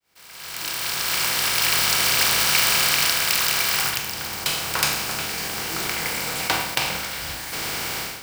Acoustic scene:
restroom